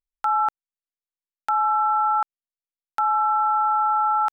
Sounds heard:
telephone, alarm